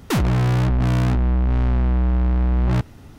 gabba long 004
gabba, kick, distortion